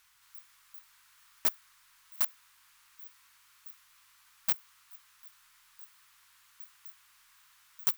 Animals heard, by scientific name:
Poecilimon zimmeri